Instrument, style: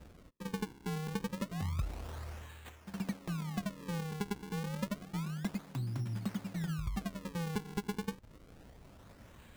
drum kit, soul